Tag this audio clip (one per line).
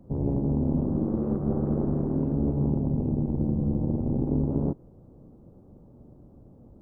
ambient
atmosphere
background
bridge
dark
deep
drone
effect
electronic
energy
engine
future
futuristic
fx
hover
impulsion
machine
Room
rumble
sound-design
soundscape
space
spaceship
starship